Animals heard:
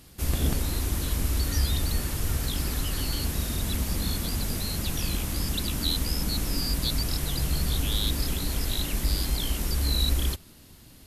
Eurasian Skylark